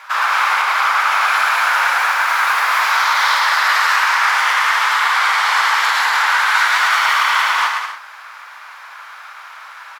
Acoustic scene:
street